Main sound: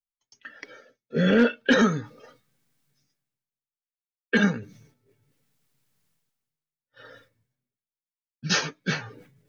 cough